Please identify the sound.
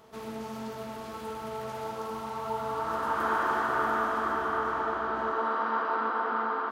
crg horrorvoice
ambient, creepy, crg, echo, ghost, rain, singing, voice, woman